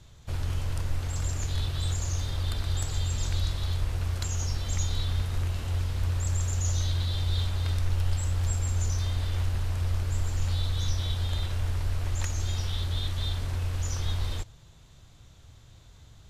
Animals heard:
Black-capped Chickadee